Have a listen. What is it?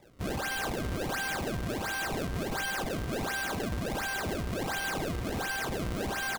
minibrute-test
Glide test with Arturia Minibrute with Yamaha Clavinova. July 19, 2019. Key of G major.
loop, arturia, minibrute, yamaha, piano, electronic, digital, glide, clavinova